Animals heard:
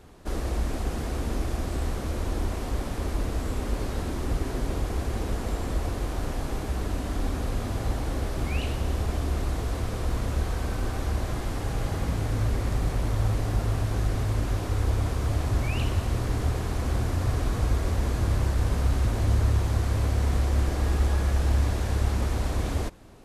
Great Crested Flycatcher